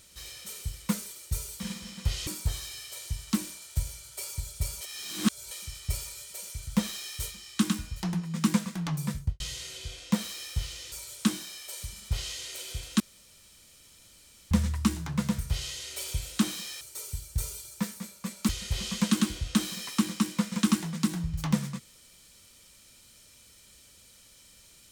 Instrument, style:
drum kit, hiphop